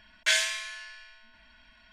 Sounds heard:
gong, percussion, musical instrument, music